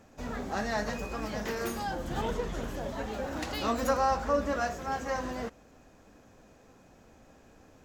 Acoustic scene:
restaurant